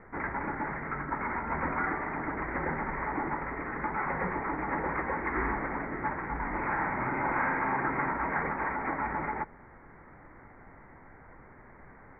iPhone recording of coins deposited in German bank machine.